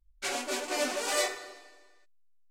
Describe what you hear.
trompetas del norte